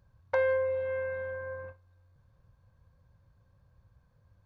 piano normal c5